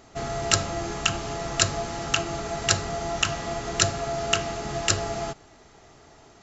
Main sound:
valve